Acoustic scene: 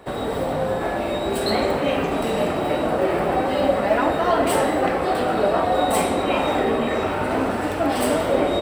subway station